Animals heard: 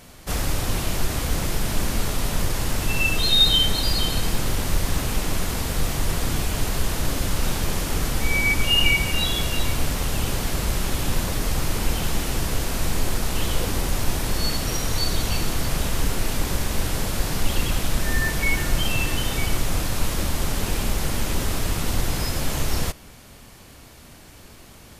Hermit Thrush, Red-eyed Vireo